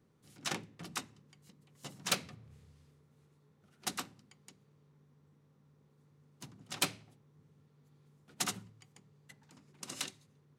noises made inserting / ejecting a mini-cassette into a deck. Shure WL183 into Fel preamp and Edirtol R09 recorder
cassette, machine, mechanical